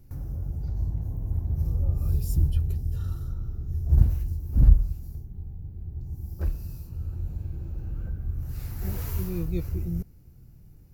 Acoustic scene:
car